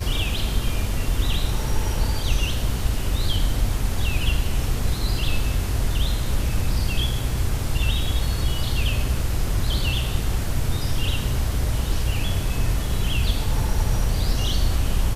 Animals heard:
Black-throated Green Warbler, Hairy Woodpecker, Hermit Thrush, Red-eyed Vireo